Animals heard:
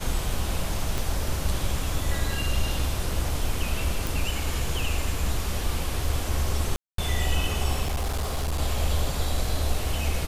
American Robin, Blackburnian Warbler, Eastern Wood pewee, Wood Thrush